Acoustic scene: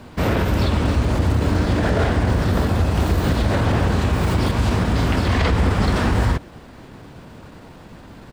residential area